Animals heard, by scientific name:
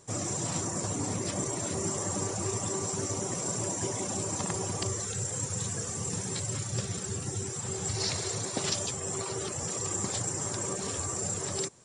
Tettigonia cantans